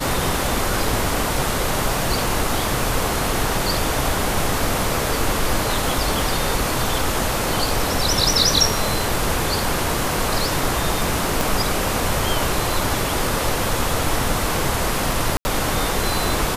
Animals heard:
Dusky Flycatcher, MacGillivray's Warbler, Mountain Chickadee